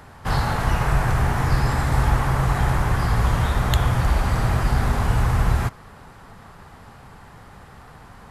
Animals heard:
Gray Catbird